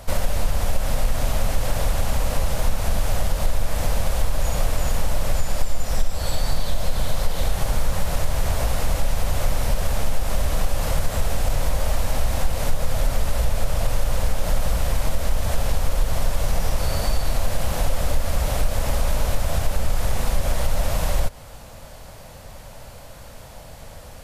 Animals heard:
Black-throated Green Warbler, Golden-crowned Kinglet, Ovenbird